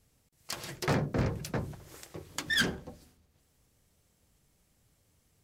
B5 window-opening
opening the wooden window of the room